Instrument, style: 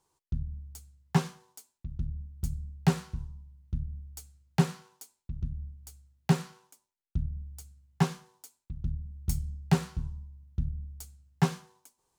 drum kit, hiphop